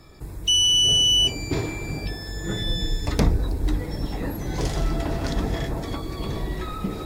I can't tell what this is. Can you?
AVELINE Elodie 2013 2014 son1.Ascenseur
//////// Recording with using of Audacity (Time: 06,906sec)
Effect : normalize (-0,5 dB)
Effect : noise reduction (48 dB) (frequency smoothing : 220 HZ)
Effect : treble (-1,2 dB)
//////// Typologie: Itération complexe (V’’)
(début en tant que Itération variée (V’’)
////// Morphologie:
- Masse : sons cannelés
- timbre harmonique : froid, strident, profond
- Grain : rugueux
- Allure : stable, pas de vibrato
- Dynamique : attaque abrupte aiguë
Profil mélodique : variation scalaire
Profil de masse / calibre : son couplé à du bruit